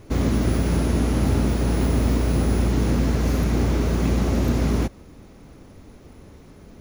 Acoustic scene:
subway